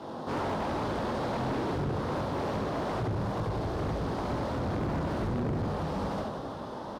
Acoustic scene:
residential area